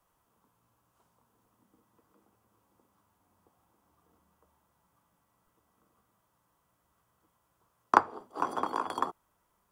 Beer Bottle, Spin, Hardwood Floor
Spinning a beer bottle on a hardwood floor